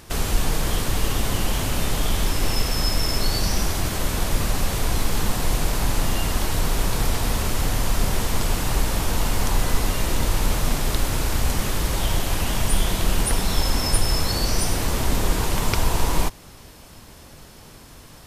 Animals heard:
American Robin, Black-throated Green Warbler, Hermit Thrush